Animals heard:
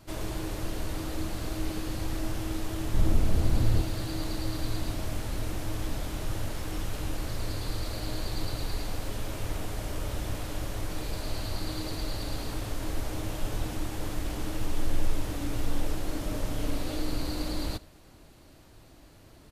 Dark-eyed Junco